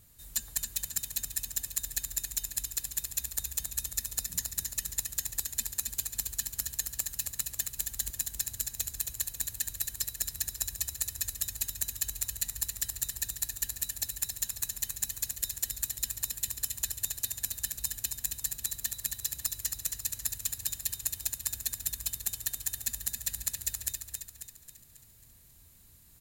Sekuntikello, sekundaattori, tikitys / Stopwatch, start, tick, stop, interior
Kello käyntiin, tikitystä, seis, stop. Sisä.
Paikka/Place: Suomi / Finland / Vihti
Aika/Date: 29.08.2000
Suomi, Yle, Finland, Clock, Tick, Sekundaattori, Yleisradio, Tehosteet, Stopwatch, Field-recording, Mechanical, Interior, Kello, Soundfx, Finnish-Broadcasting-Company, Ticking, Tikitys, Mekaaninen